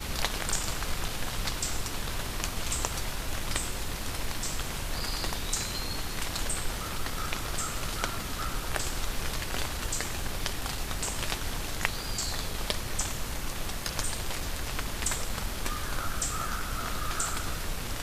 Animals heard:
American Crow, Eastern Wood pewee